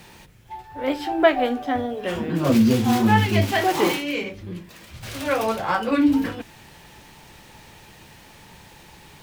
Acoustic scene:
elevator